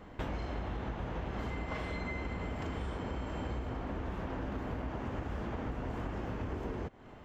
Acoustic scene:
subway station